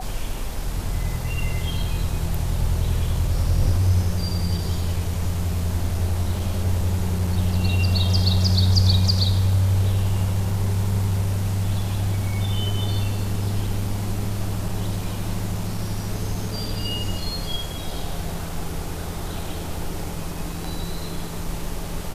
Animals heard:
Black-throated Green Warbler, Hermit Thrush, Ovenbird, Red-eyed Vireo